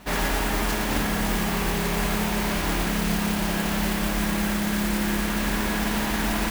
snow blower pass by Montreal, Canada
blower, by, pass, snow